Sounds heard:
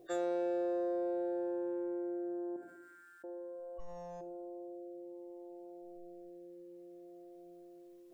keyboard (musical), musical instrument, music